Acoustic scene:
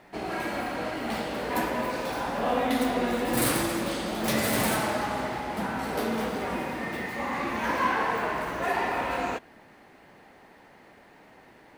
subway station